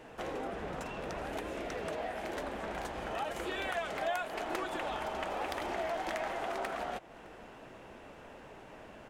Crowd on Moscow anti-corruption protest 12 june 2017
Anti-corruption protest meeting (2017.06.12) in Moscow.
People are talking and shouting "Russia without Putin!", "Shame!" etc.
Recorded with:ZOOM H6 (XY-mic)